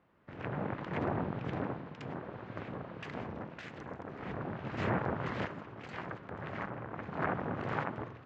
Walking on a windy day at Camber Sands
The recording consists of me taking a walk on a windy day at Camber Sands, East Sussex. Sounds of footsteps, seawaves and the wind can be heard. This recording is one of a series undertaken for 24/7 Nature Radio.
Stephen Palmer.